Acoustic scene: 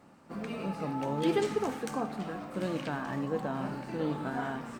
crowded indoor